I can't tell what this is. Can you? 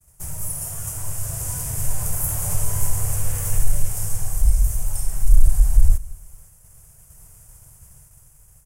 Maharaj Market, Krabi, Thailand
Market environment, Sellers shouting, People buying and selling.
Recorded the 14/11/2013, at 9:20 am.
buying, freshmarket, market, people, selling